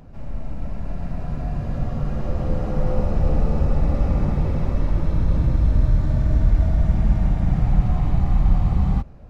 Voice Of Fire
Heavily processed sound of a recording of the crickets in my back yard.... it sounds like the voice that fire might have, if fire were to have a voice. Very windy, dark sound that builds to a bit of a climax then fades away.